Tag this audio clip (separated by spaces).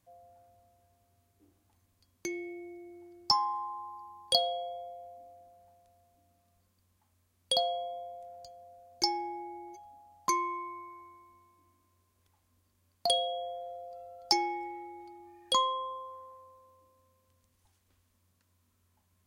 thumb-piano plucked tone kalimba african musical-instruments